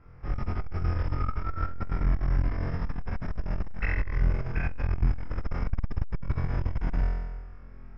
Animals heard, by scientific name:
Leptodactylus podicipinus